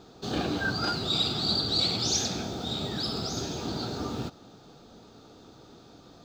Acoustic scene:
park